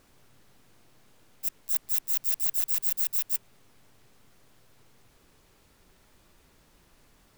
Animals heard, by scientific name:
Phaneroptera falcata